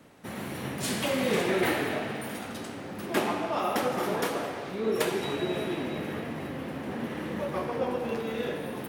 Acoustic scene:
subway station